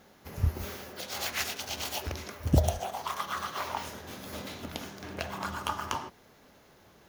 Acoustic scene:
restroom